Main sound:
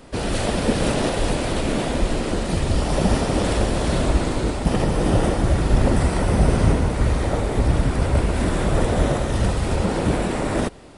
waves